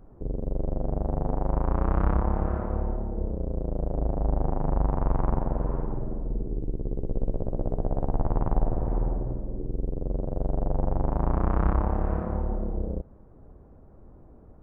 Modular sample nº1